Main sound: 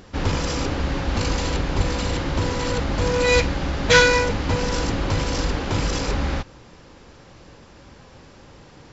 slide rail